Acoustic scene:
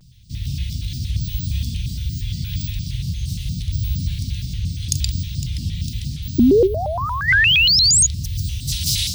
restaurant